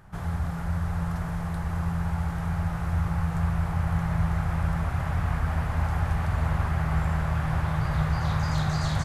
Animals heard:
Ovenbird